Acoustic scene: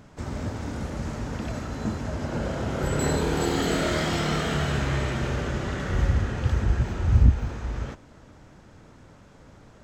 street